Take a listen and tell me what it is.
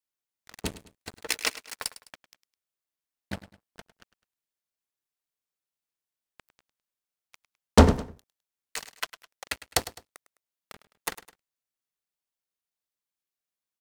Ikkuna auki ja kiinni, mökki / Window, open and close, wooden cottage, hook clatters
Puisen mökin ikkuna avataan ja suljetaan. Haka kolisee.
Paikka/Place: Suomi / Finland / Enontekiö
Aika/Date: 04.05 1980
Field-Recording, Suomi, Finland, Finnish-Broadcasting-Company, Puu, Puinen, Clasp, Yleisradio, Ikkuna, Window, Soundfx, Hook